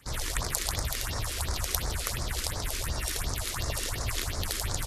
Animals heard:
Blue Jay